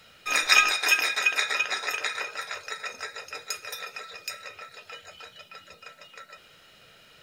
The unmistakable sound of a plate breaking on concrete